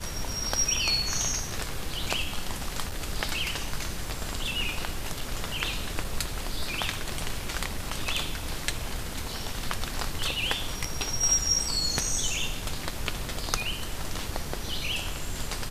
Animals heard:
Black-throated Green Warbler, Blackburnian Warbler, Red-eyed Vireo